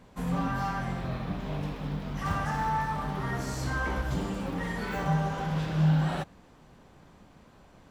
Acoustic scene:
cafe